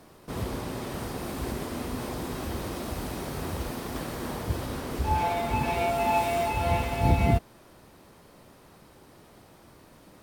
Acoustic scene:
subway station